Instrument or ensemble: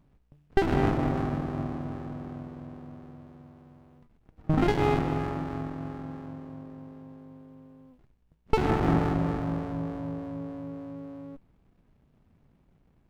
electric guitar